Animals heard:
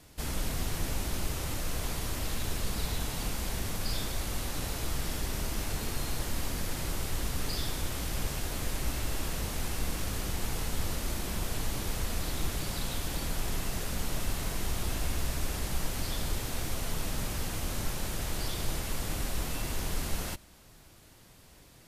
Black-throated Green Warbler, Common Yellowthroat, Red-breasted Nuthatch, Yellow-bellied Flycatcher